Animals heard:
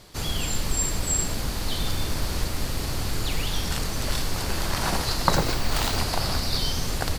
Black-throated Blue Warbler, Blue-headed Vireo, Golden-crowned Kinglet